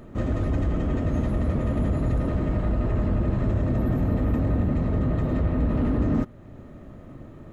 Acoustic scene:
bus